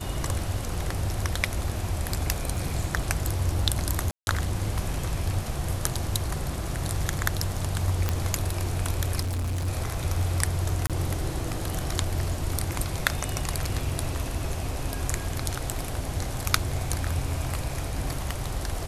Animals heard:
Wood Thrush